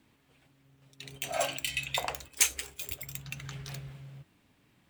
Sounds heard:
keychain